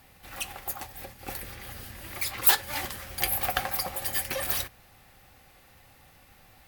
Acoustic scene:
kitchen